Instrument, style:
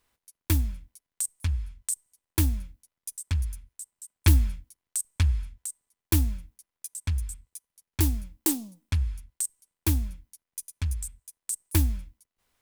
drum kit, reggae